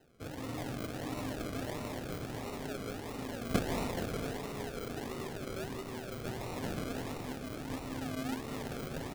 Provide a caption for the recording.
washington insidefoodstand
I stuck the DS-40 in the window of a food concession stand on the National Mall in Washington DC recorded with DS-40 and edited in Wavosaur. They had $4.50 hot dogs... what a joy it is to over pay for food.
road-trip, vacation, summer, travel, washington-dc, field-recording